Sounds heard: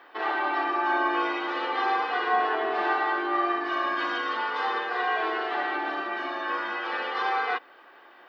church bell, bell